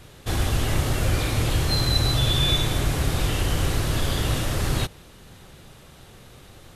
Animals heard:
Black-capped Chickadee